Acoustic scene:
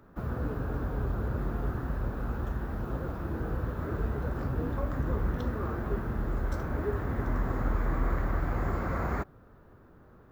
residential area